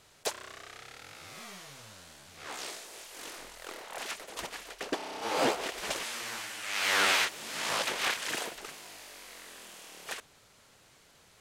Abstract wooshes made from sound of stepping onto plastic bottle. Heavily processed in HourGlass.